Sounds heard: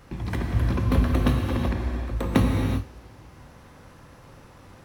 keyboard typing